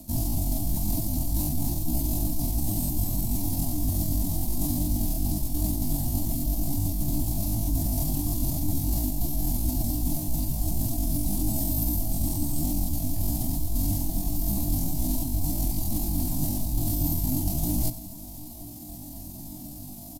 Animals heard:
Black-throated Green Warbler, Cedar Waxwing